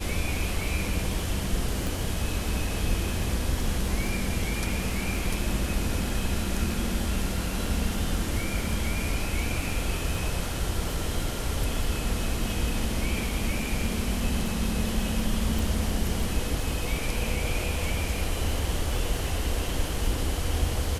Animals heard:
Tufted Titmouse